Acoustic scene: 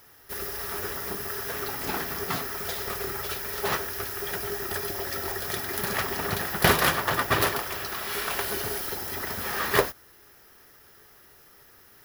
kitchen